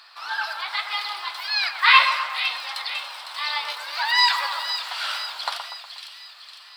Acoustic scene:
park